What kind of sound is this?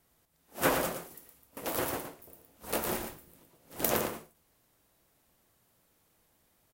1) Dragon wings part 1
foley for my final assignment, dragon wings